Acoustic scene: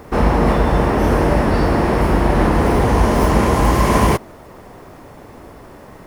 subway station